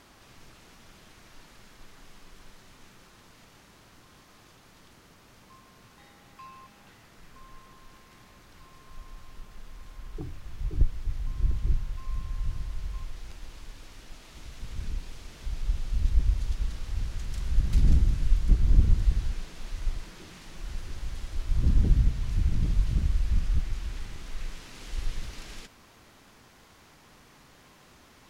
A windy night
wind, beam, ambience, atmosphere, wind-chimes, windy-night